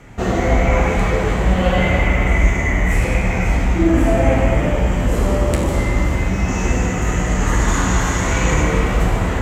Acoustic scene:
subway station